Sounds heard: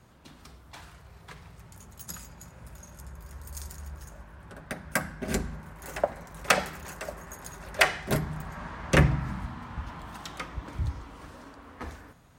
door open close, footsteps, keychain